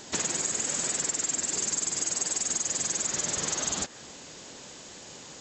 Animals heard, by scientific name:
Tettigonia cantans